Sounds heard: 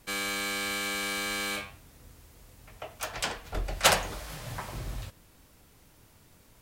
bell ringing, door open close